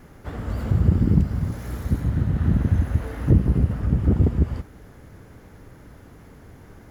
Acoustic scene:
street